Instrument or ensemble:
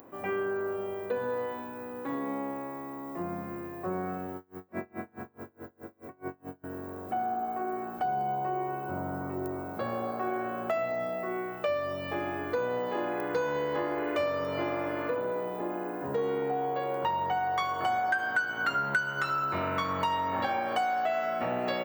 solo piano